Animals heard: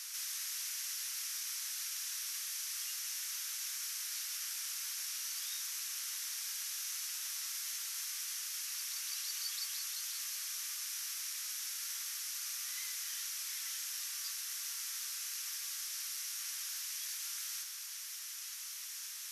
Erckel's Francolin, Hawaii Amakihi